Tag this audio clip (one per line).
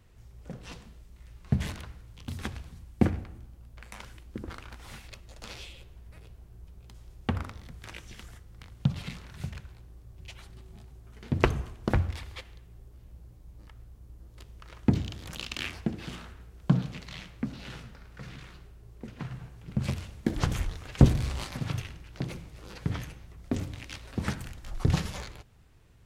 footsteps
pasos
steps